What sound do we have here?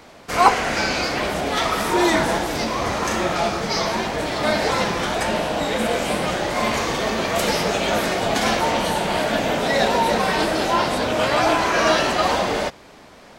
airport waiting area busy2
airport waiting area busy
airport, area, waiting, busy